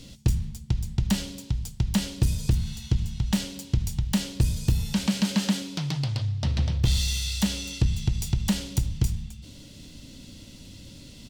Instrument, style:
drum kit, hiphop